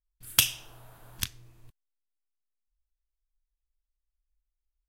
Lighter SFX
lighter, game, sfx